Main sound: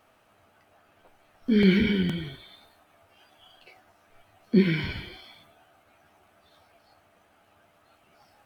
sigh